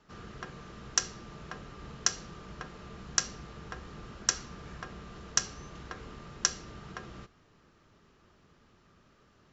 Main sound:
valve